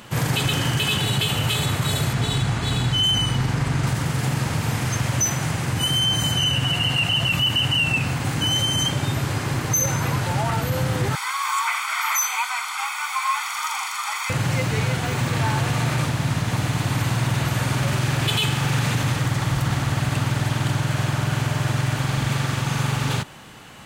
SEA 9 Cambodia, Phnom Penh, TukTuk Ride
Recording of a Tuk Tuk ride through the busy streets of Phnom Penh / Cambodia
Date / Time: 2017, Jan. 05 / 18h33m
cambodia, field-recording, street-noise, phnom-penh, asia, traffic, tuk-tuk